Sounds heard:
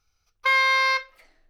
wind instrument and woodwind instrument, musical instrument, music